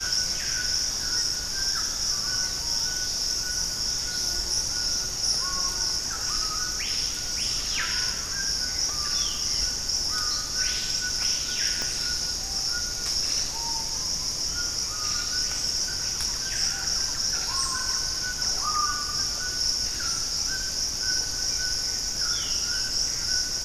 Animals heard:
Gray Antbird, Ringed Antpipit, Screaming Piha, Thrush-like Wren, White-throated Toucan, unidentified bird